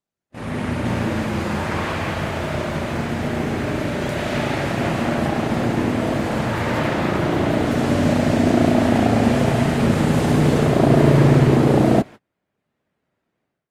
Maybe it's a manhunt. Maybe it's a medivac emergency. Maybe it's a search party or a high-speed chase. Whatever it is, the helicopter passes right overhead. The faint sound of daytime crickets permeate the background.